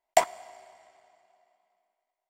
Single drop of liquid with slight reverb